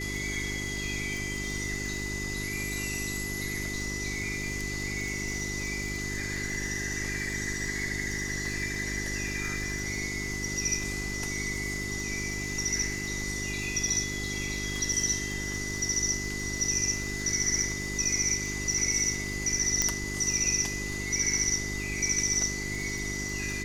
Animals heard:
Amazonian Barred-Woodcreeper, Amazonian Grosbeak, Cinnamon-throated Woodcreeper, White-necked Thrush